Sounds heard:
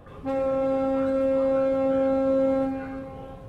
boat and water vehicle, vehicle